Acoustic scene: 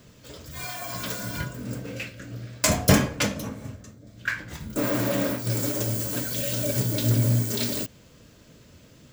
kitchen